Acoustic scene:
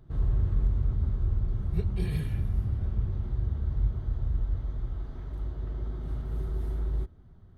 car